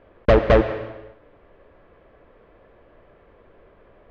hope u like it did it on keyboard :D on ableton